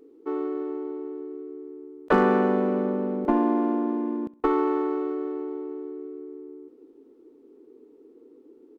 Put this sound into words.
lo fi
bass, beat, bpm, drum, fi, loop, kick, lo